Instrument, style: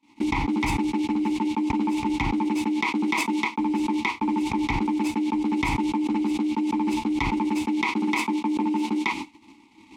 drum kit, latin